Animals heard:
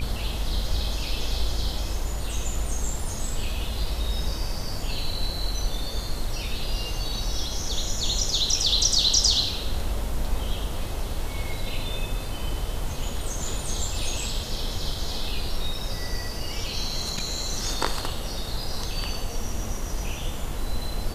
Blackburnian Warbler, Hermit Thrush, Northern Parula, Ovenbird, Red-breasted Nuthatch, Red-eyed Vireo, Winter Wren